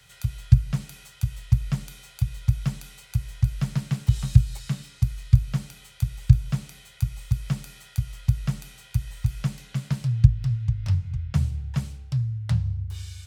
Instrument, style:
drum kit, jazz